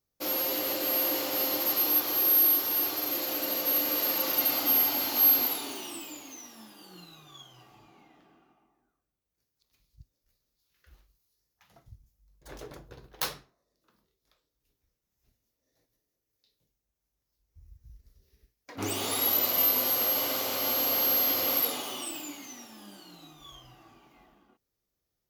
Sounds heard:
footsteps, vacuum cleaner, window open close